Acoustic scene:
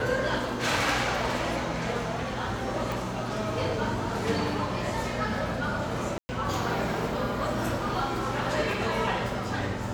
cafe